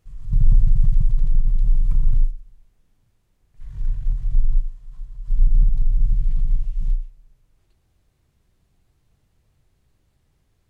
rustle.box-growl 10
recordings of various rustling sounds with a stereo Audio Technica 853A
bass, box, cardboard, deep, growl, low, rustle